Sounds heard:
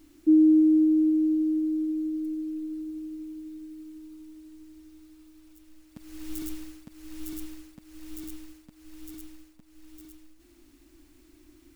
piano, keyboard (musical), musical instrument, music